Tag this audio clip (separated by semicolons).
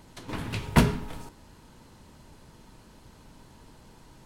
industrial; machine; mechanical